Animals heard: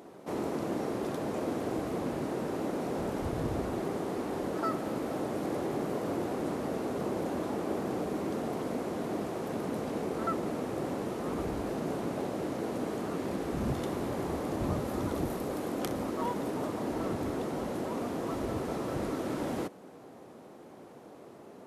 Canada Goose